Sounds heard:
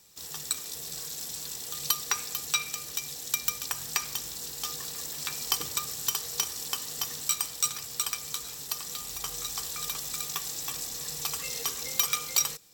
cutlery dishes, phone ringing, running water